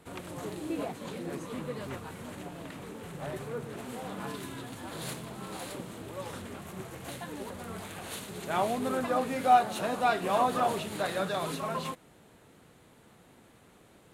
korea flohmarkt
Stralling through the Fleamarket in Seoul.
Field-recording, people, shout, market, binaural-recording, town, city